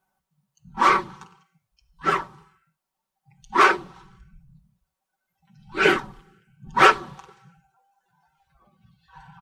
Diferent rodes whooshing the air
swoosh, swosh, whoosh